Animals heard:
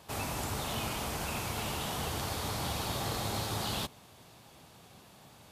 American Robin, Ovenbird, Red-eyed Vireo